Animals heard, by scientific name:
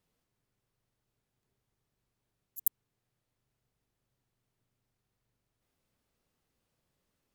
Eupholidoptera latens